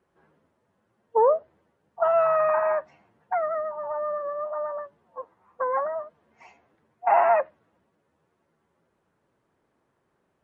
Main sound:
speech